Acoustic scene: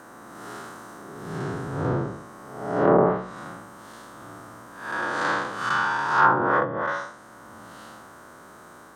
kitchen